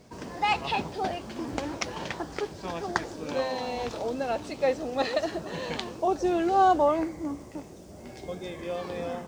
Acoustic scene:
park